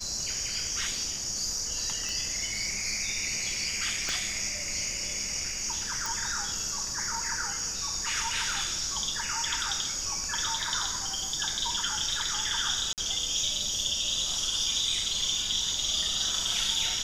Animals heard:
Plumbeous Antbird, Plumbeous Pigeon, Thrush-like Wren, Yellow-rumped Cacique